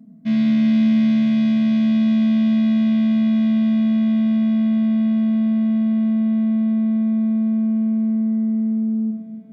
Dist Chr Arock 12th
Fretted 12th fret on the A (5th) string and the 14th fret on the D (4th) string. Down strum.